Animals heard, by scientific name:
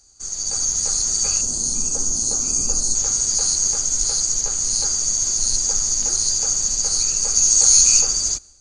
Boana faber, Dendropsophus elegans, Leptodactylus latrans